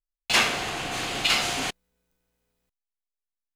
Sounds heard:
mechanisms